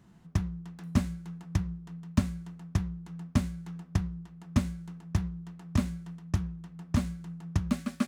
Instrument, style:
drum kit, rock